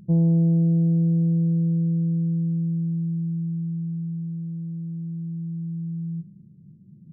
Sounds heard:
bass guitar, guitar, plucked string instrument, musical instrument, music